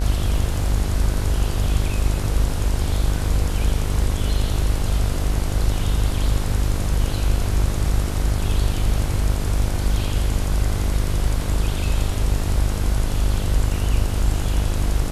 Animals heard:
Red-eyed Vireo